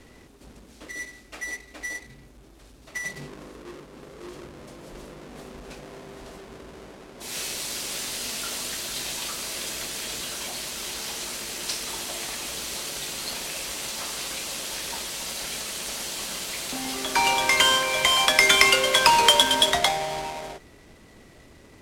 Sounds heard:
footsteps, microwave, phone ringing, running water